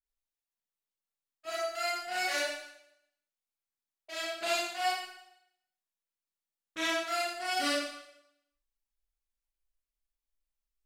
14 saxes dL
Modern Roots Reggae 14 090 Bmin A Samples
Reggae, Roots